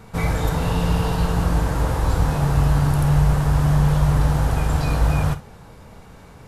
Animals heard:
Red-winged Blackbird, Tufted Titmouse